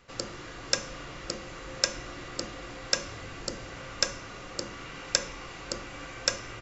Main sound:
valve